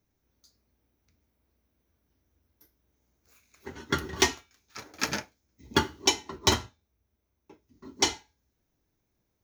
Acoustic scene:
kitchen